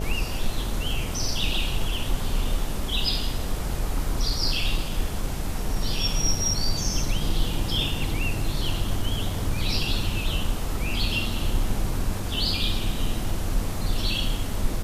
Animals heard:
Black-throated Green Warbler, Red-eyed Vireo, Rose-breasted Grosbeak